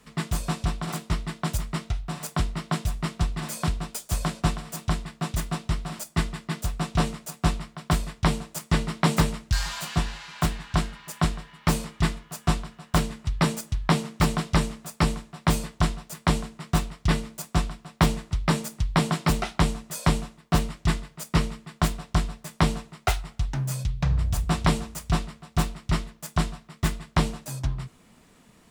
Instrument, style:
drum kit, latin